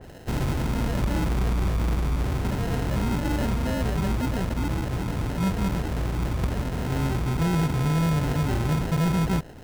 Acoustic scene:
crowded indoor